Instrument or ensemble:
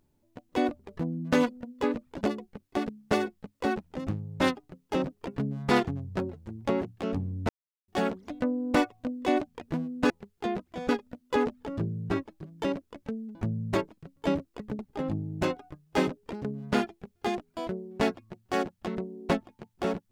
acoustic guitar